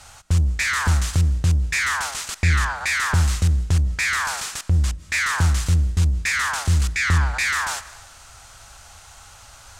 cs7 clone beat1
My custom CS7 drum synth
synth, cs8, drum